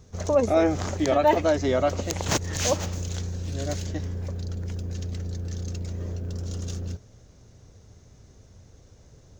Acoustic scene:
car